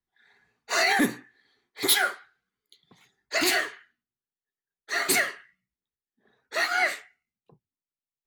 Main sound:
sneeze